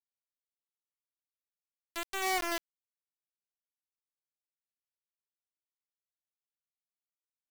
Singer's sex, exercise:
male, scales